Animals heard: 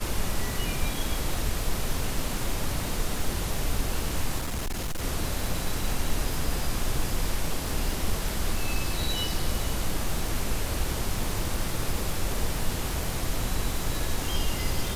Hermit Thrush, Magnolia Warbler, White-throated Sparrow